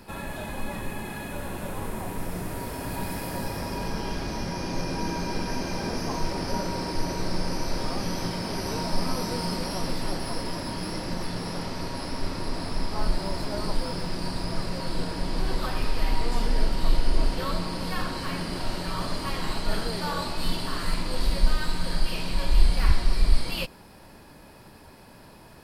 Bullet train arriving at station
Bullet train arriving at Cangzhou station late at night. Recording stops soon after arrival as I had to get on.
bullet-train, china, Cangzhou